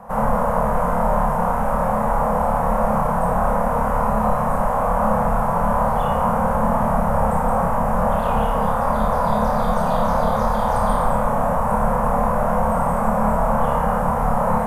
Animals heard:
Ovenbird, Red-eyed Vireo